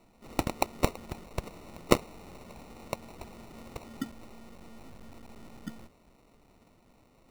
gun reload-A
A gun-reloading sound.
gun, cock, reload